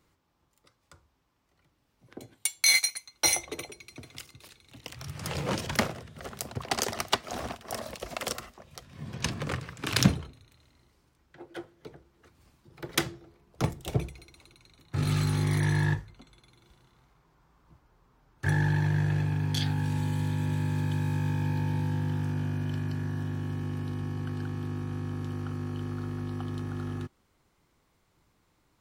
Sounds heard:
coffee machine, cutlery dishes, wardrobe drawer open close